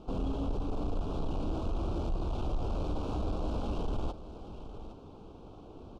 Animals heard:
Red-eyed Vireo